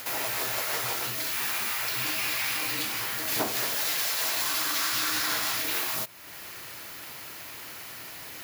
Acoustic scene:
restroom